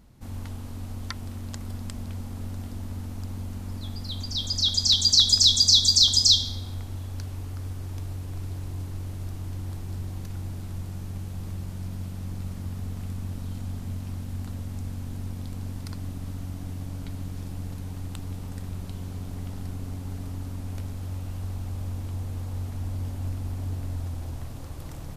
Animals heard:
Ovenbird